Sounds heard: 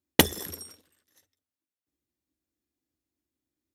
shatter, crushing, glass